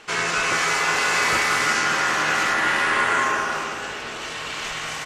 snowmobiles pass by
by, pass, snowmobiles